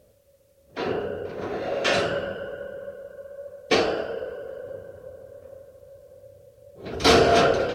contact metal cage opening and closing locks horror sounds mono
This sound effect was recorded with high quality sound equipment and comes from a sound library called Metal Contact which is pack of 136 high quality audio files with a total length of 230 minutes. In this library you'll find different metal sound effects recorded with contact microphone.
clank, effect, closing, gear, tool, horror, opening, close, tools, contact, microphone, sound, mechanical, open, reverb, shake, metal, shaking, impact, metallic